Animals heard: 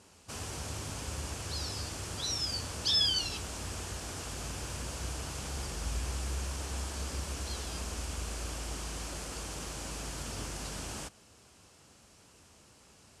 Hawaii Amakihi, Hawaiian Hawk